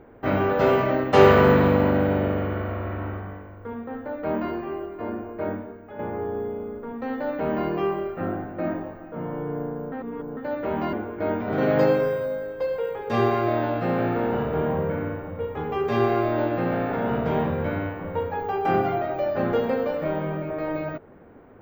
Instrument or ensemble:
solo piano